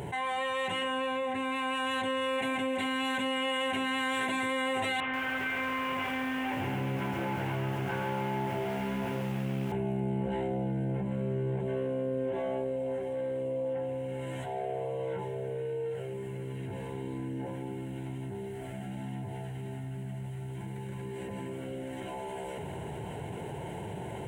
Cello Play C - 05
Recording of a Cello improvising with the note C
Acoustic, Instruments, Cello